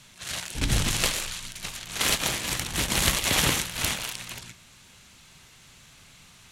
ruffling plastic
Do you have a request?